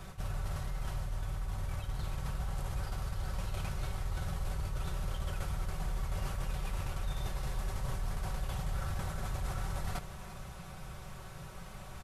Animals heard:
Gray Catbird